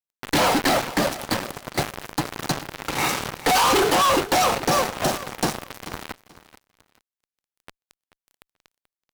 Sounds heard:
cough, respiratory sounds